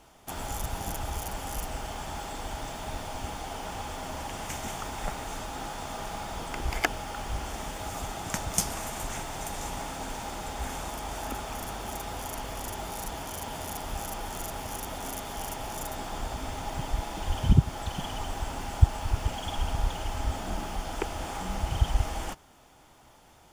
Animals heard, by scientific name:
Pseudochorthippus parallelus